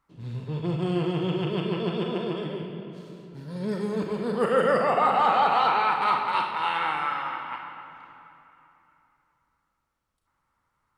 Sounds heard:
laughter, human voice